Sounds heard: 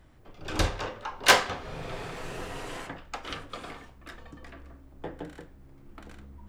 sliding door, door, domestic sounds and home sounds